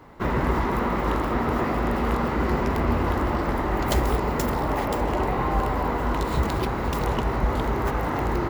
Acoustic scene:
residential area